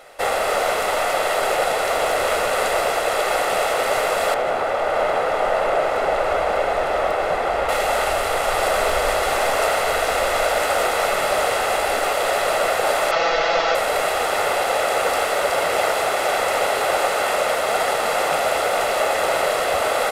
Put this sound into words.
SUBURB RIVER AMBIENCE 01
A river in a suburb closely recorded with a Tascam DR-40